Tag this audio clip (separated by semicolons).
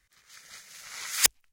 metal; clang; cycle; steel; rattle; metallic; piezo; frottement